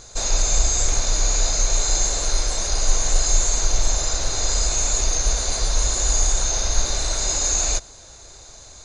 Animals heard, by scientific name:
Leptodactylus notoaktites